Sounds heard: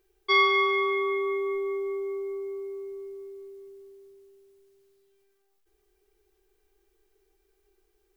glass